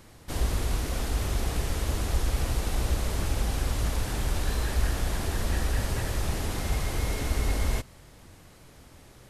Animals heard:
Pileated Woodpecker